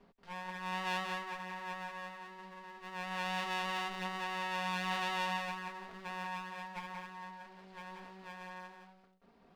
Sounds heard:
trumpet, brass instrument, musical instrument, music